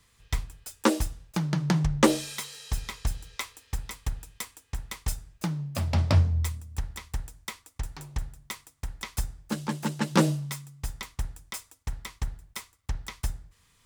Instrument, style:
drum kit, latin